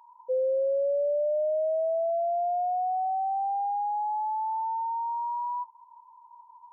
explosion or comes up
A sound that sounded like an explosion of someone who could not withstand the pressure or sound of a sound. I think
NL
comes, explosion, up